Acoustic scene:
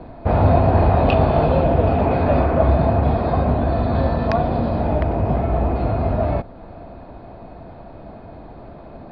street